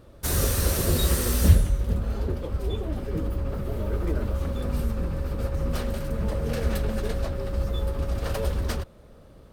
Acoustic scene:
bus